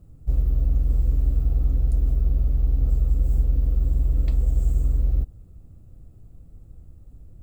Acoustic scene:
car